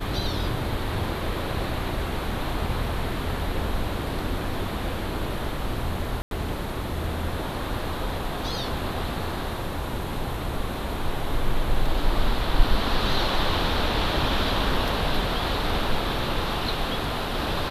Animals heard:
Hawaii Amakihi